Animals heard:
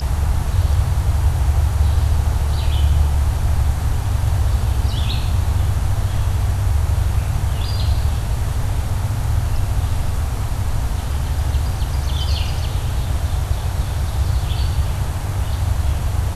Ovenbird, Red-eyed Vireo